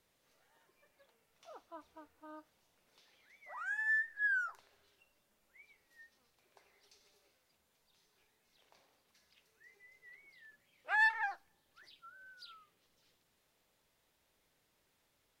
Cockatoo Chatter 03
Recorded with an Rode NTG 2 shotgun and Zoom H2. A chatty cockatoo
Animal, Cockatoo, Hiss, Parrot, Screeches, Vocalisations, Whistles